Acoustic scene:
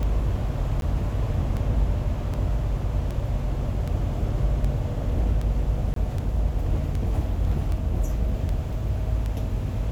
bus